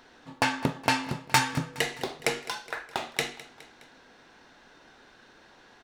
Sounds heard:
drum kit, percussion, musical instrument, music